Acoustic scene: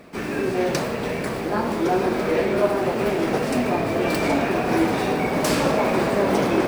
subway station